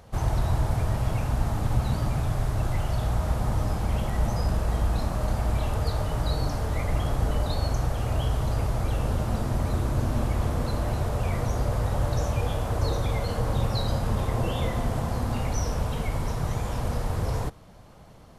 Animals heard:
Gray Catbird